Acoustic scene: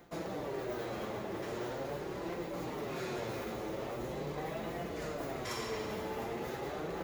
restaurant